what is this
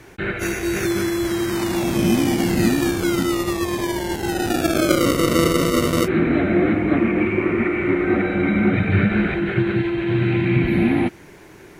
I am a Fine artist and do moving image art films. My sounds are mostly on the level of sound art and bizarre sometimes interesting stuff. Please use all of my sounds for whatever and whenever.
Ritual